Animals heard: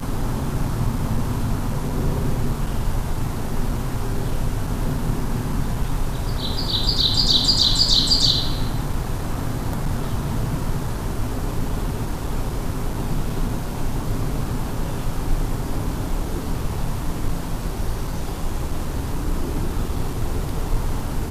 Ovenbird